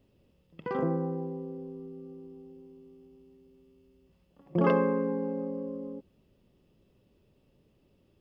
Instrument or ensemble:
electric guitar